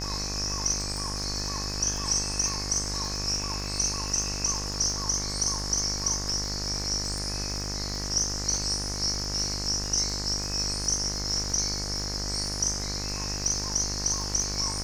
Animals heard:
Black-tailed Trogon, Gray-fronted Dove, Hauxwell's Thrush, Long-billed Woodcreeper, Plain-winged Antshrike, Spot-winged Antshrike